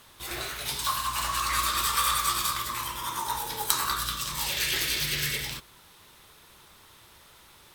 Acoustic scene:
restroom